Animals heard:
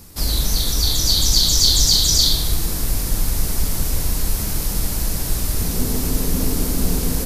Black-throated Green Warbler, Ovenbird